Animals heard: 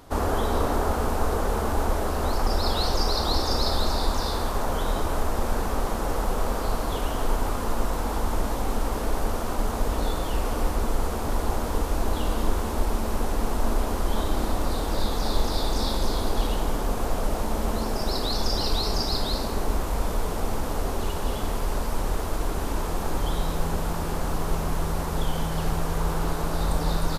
Common Yellowthroat, Ovenbird, Red-eyed Vireo